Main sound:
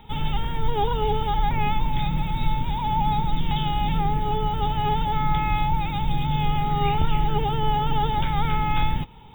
mosquito